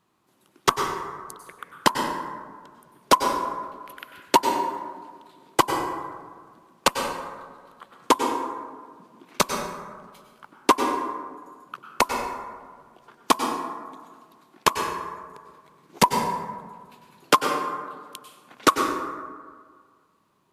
The sound of lips popping/snappy. I wasn't really sure how else to describe it. Listen for yourself.